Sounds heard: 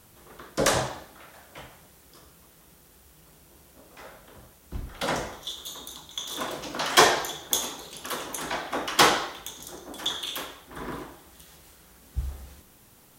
door open close, footsteps, keychain